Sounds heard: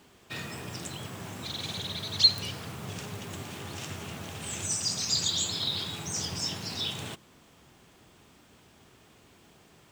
livestock and farm animals and working animals, animal